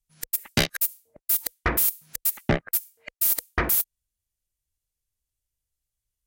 ReversePercGroove 125bpm02 LoopCache AbstractPercussion
Abstract Percussion Loop made from field recorded found sounds
Abstract, Loop, Percussion